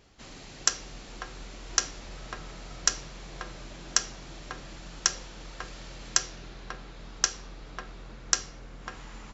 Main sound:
valve